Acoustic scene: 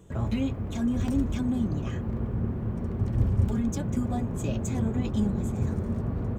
car